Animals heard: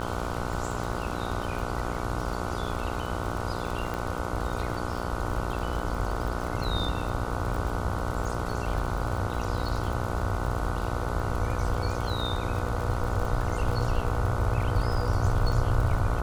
Black-capped Chickadee, Gray Catbird, Red-winged Blackbird